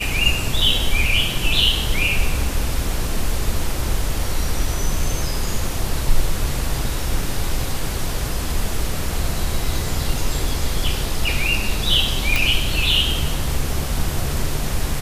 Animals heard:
Black-throated Green Warbler, Blackburnian Warbler, Ovenbird, Scarlet Tanager